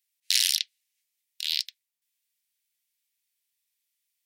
The source was captured with the extremely rare and expensive Josephson C720 microphone (one of only twenty ever made) through Amek preamplification and into Pro Tools. Final edits were performed in Cool Edit Pro. We reckon we're the first people in the world to have used this priceless microphone for such an ignoble purpose! Recorded on 3rd December 2010 by Brady Leduc at Pulsworks Audio Arts.